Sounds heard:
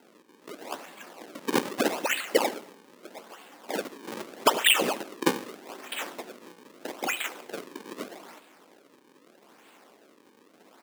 bird vocalization and bird call and bird song, bird, wild animals, animal